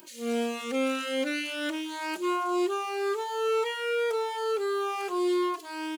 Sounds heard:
wind instrument and woodwind instrument, musical instrument, music